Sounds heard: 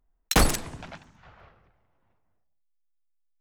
gunshot and gunfire, explosion